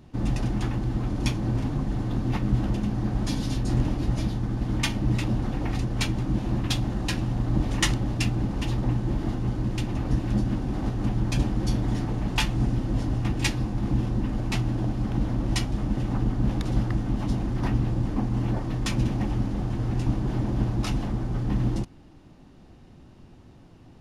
This is a recording of a dryer running.
laundry, clothes, clothes-dryer